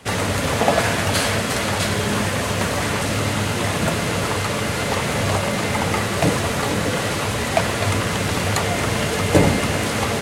rain on wroclawska street 170718
17.07.2018: havy rain. Wroclawska street in the center of Poznan (Poland). No processing. Recorder zoom h4n.